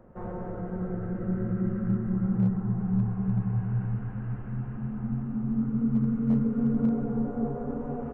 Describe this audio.
haunted space sound created using tones generated and modified in Audacity
creepy, ghost, Gothic, Halloween, haunted, phantom, scary, ship, sinister, space, spectre, spooky, station, terror